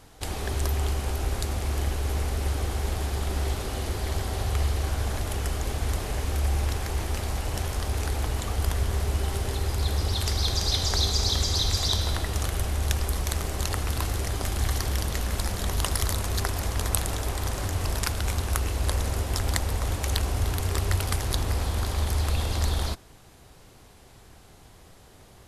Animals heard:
Ovenbird